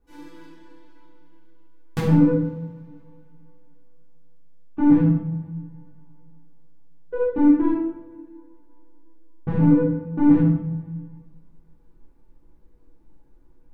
Arp variaton menu
3 variation of this sound, cutoff: 100%, 50%, 0%.
Please, do not forget to indicate me. It's can be HELPFUL for me. Enjoy :)